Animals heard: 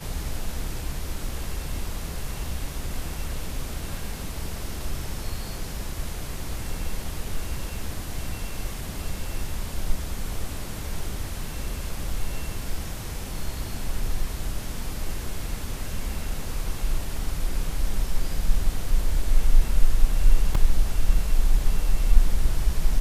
Black-throated Green Warbler, Red-breasted Nuthatch